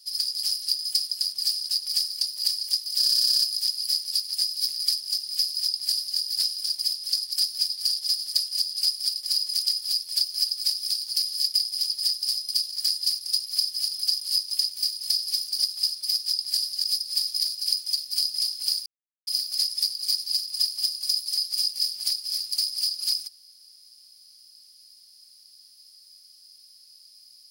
Sleighbells Shaked Phase Corrected 120 bpm 15-4 LUFS
120 bpm adjusted; Stereo (large diaphragm condenser (SCM900) and dynamic (SM58) with slight phase adjustment. 122 120 bpm with tempo embedded with file from Presonus Studio One.
bells, Christmas, holidays, jingle, seasonal, winter